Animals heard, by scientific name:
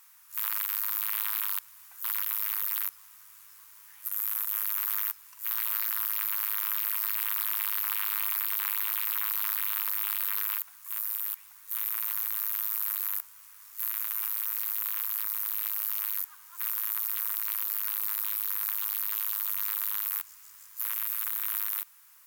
Roeseliana roeselii